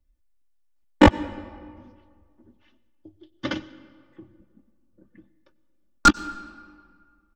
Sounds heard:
footsteps, window open close